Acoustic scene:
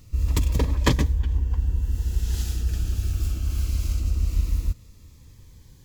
car